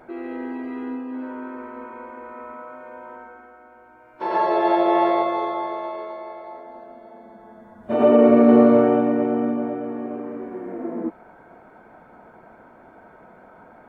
A wacom-tablet live improvisation of a spectral-analysis of piano chords